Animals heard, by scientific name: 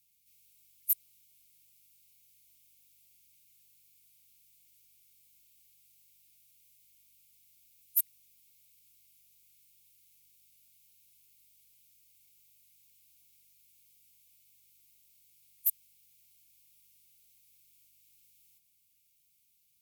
Poecilimon ornatus